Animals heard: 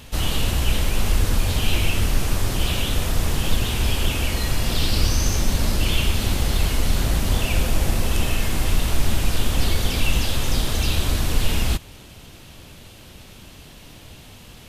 Black-throated Blue Warbler, Ovenbird, Red-eyed Vireo, Wood Thrush